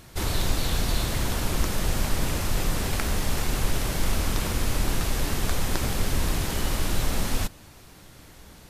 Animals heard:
Hermit Thrush, Ovenbird